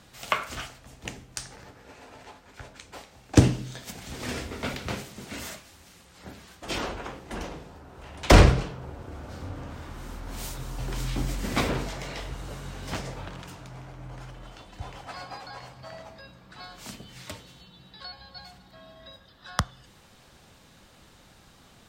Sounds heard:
footsteps, phone ringing, window open close